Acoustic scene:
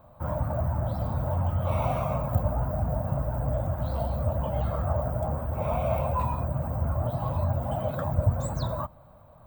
residential area